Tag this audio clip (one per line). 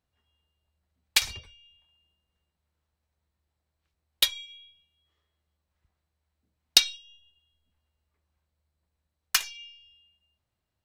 sheathing
sword
raspando
sound
unsheathing
machete
iron
metal
sliding